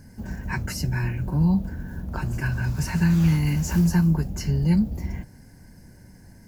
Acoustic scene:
car